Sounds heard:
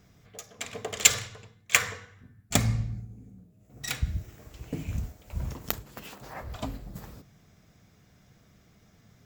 door open close, footsteps